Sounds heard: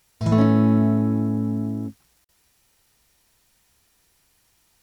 acoustic guitar, strum, guitar, plucked string instrument, musical instrument, music